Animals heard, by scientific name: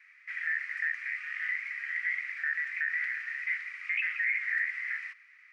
Boana bischoffi, Scinax perereca, Sphaenorhynchus surdus